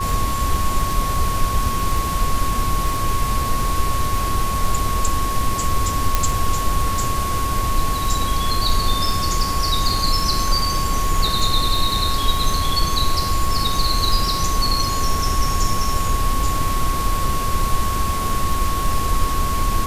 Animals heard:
Winter Wren